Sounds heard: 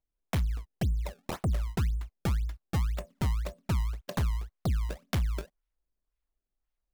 drum kit, percussion, musical instrument, music